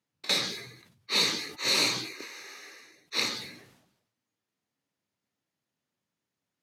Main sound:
sniff